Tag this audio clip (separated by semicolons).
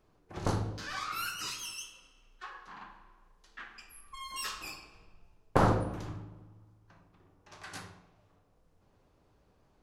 bathroom; close; deadbolt; door; handle; open; restaurant